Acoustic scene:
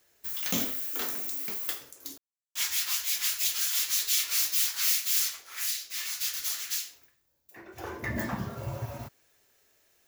restroom